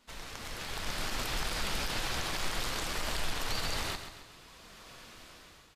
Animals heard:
Eastern Wood pewee